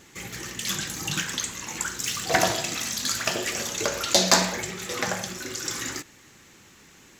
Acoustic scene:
restroom